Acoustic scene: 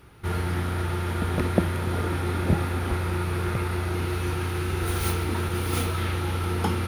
restroom